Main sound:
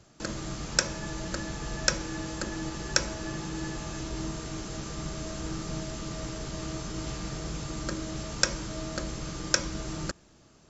valve